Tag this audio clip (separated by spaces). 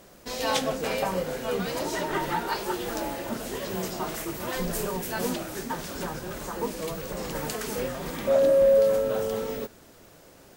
voices ambiance field-recording lounge airport